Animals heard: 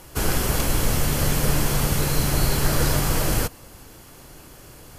Black-throated Blue Warbler